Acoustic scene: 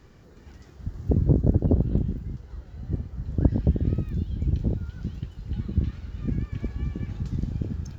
residential area